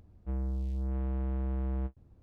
FUZZY BASS SAW